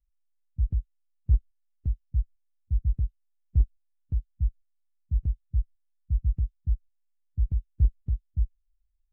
On Rd Bruce 5
Taken from a our On road Bruce project, made to go along with a slap base line. Mixed nicely
hip-hop, on-rd, On-Road